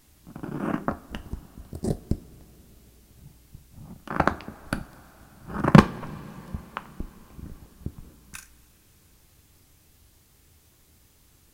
touching a scissors
perception, contact-mic, ambient